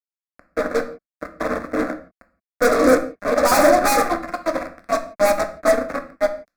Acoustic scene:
cafe